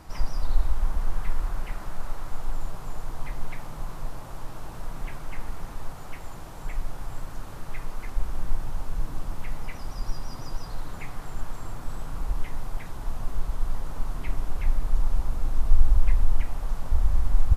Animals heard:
Golden-crowned Kinglet, Hermit Thrush, Yellow-rumped Warbler